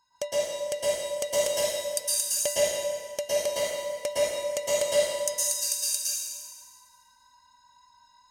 Collective set of recorded hits and a few loops of stuff being hit around; all items from a kitchen.
Domestic, Fork, FX, Hit, Hits, Kitchen, Knife, Loop, Metal, Metallic, Pan, Percussion, Saucepan, Spoon, Wood